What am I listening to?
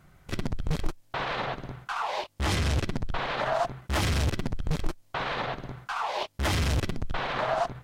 beat pleura fx
a strange beat created by samplers